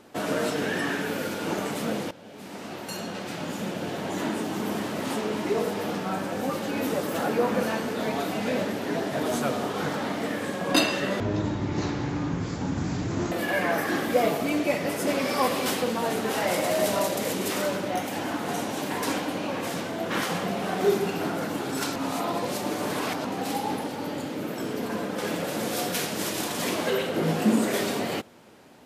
a busy cafe